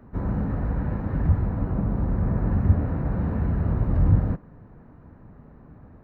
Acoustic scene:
car